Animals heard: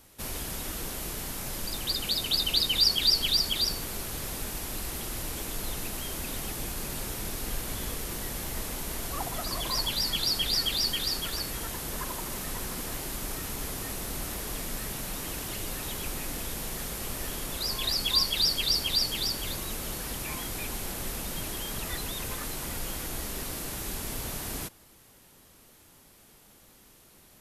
Hawaii Amakihi, House Finch, Wild Turkey